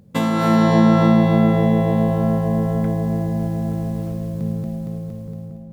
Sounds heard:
strum, guitar, plucked string instrument, musical instrument, music